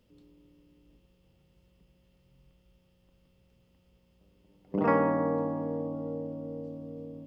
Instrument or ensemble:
electric guitar